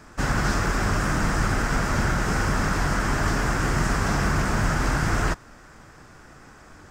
20170628 Heavy Rain in Bangkok 03
Heavy rain in Bangkok, Thailand, recorded inside the house.
Microphone: MXL V67 -> Audio Interface: Focusrite 2i4
lightning, nature, rain, shower, storm, thunder, thunderstorm, weather